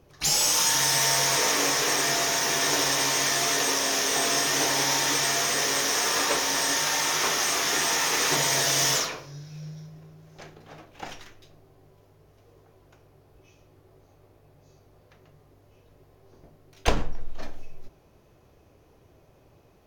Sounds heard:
vacuum cleaner, window open close